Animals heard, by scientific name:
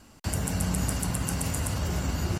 Microcentrum rhombifolium